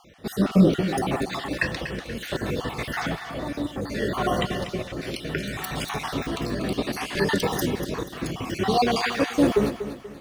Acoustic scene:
restaurant